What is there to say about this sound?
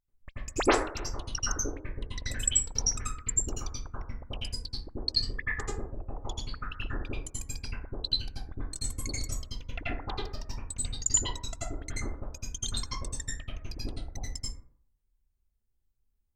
Computer talking through phase modulation in puredata